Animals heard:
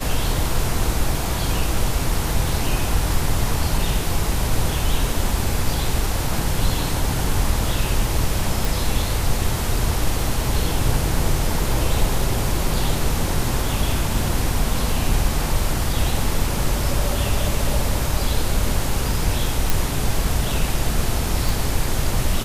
Red-eyed Vireo